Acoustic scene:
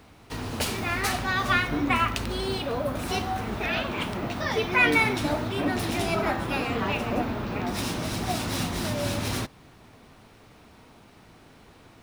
park